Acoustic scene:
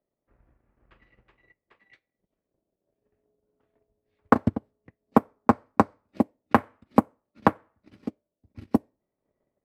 kitchen